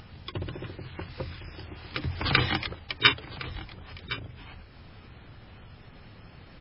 chair sitting 8
By request.
Foley sounds of person sitting in a wooden and canvas folding chair. 8 of 8. You may catch some clothing noises if you boost the levels.
AKG condenser microphone M-Audio Delta AP
chair, creek, foley, sit, soundeffect, wood